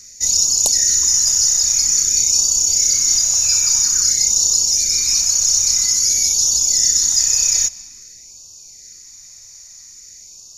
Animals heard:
Black-spotted Bare-eye, Goeldi's Antbird, Hauxwell's Thrush, Rufous-fronted Antthrush, Thrush-like Wren